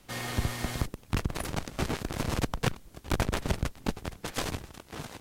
the sound my 4 track makes when you turn it off.